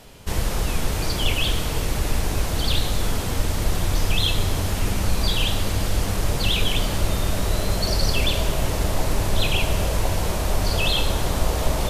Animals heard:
Eastern Wood pewee, Red-eyed Vireo